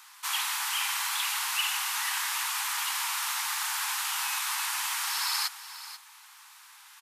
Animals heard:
Black-headed Grosbeak, Hermit Warbler, Orange-crowned Warbler